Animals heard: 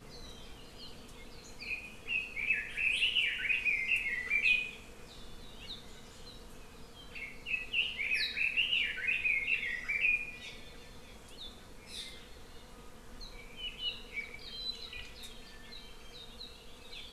Apapane, Hawaii Amakihi, Red-billed Leiothrix